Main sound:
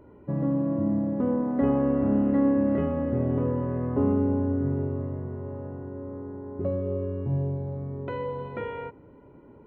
piano